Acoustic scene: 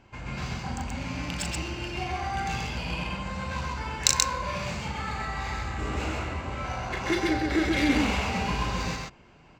restaurant